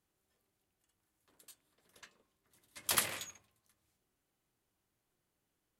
Opening and closing a gate 2
Opening and closing a gate.
creak, open, door, gate, hinge, opening-gate